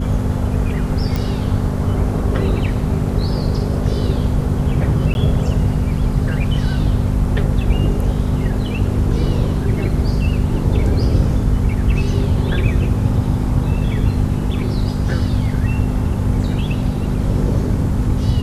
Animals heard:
Gray Catbird